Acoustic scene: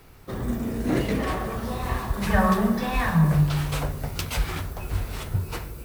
elevator